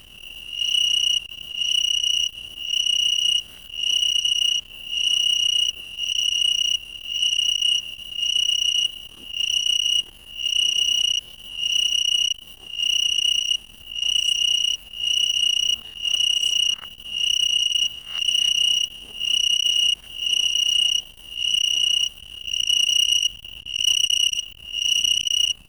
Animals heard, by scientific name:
Oecanthus pellucens